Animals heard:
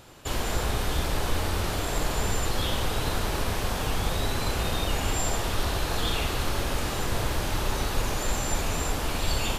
Cedar Waxwing, Eastern Wood pewee, Red-eyed Vireo